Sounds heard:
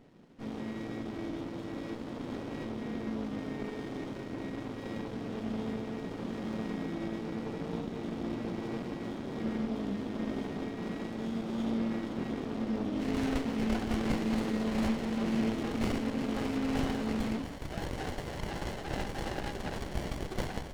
toilet flushing, vacuum cleaner